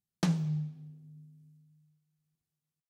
High Tom Of God Wet 019
realistic, drumset, pack, kit, set, drum